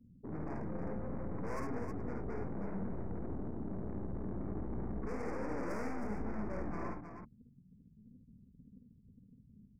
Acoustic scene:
car